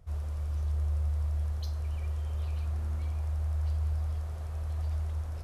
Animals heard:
American Robin, Red-winged Blackbird